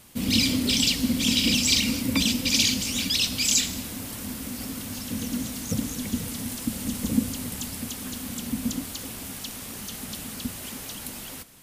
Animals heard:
White-browed Sparrow-Weaver